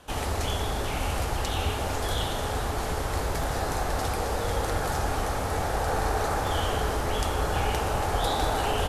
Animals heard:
Scarlet Tanager